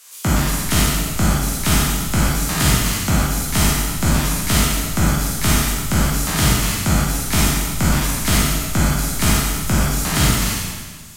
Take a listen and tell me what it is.
A high quality, classic 128 bpm (or tempo) beat for club dance/house/EDM/trance/techno songs. Made in LMMS.